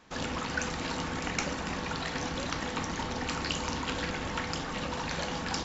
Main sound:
pump